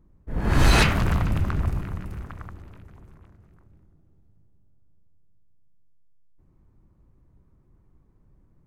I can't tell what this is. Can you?
Swish hit (13lrs)
Normal swish hit sound. The sound consists of 13 layers. The layers have samples, and synthesis elements.
I ask you, if possible, to help this wonderful site (not me) stay afloat and develop further.
boom, boomer, cinematic, effect, film, filmscore, fx, game, hit, impact, interface, metal, motion, move, movie, riser, riser-hit, score, sfx, sound, sounddesign, stinger, swish-hit, swoosh, trailer, transition, whoosh, woosh, woosh-hit